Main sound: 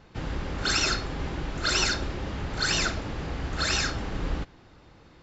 slide rail